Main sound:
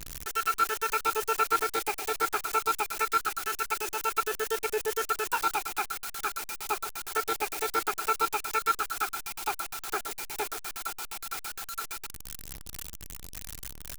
shout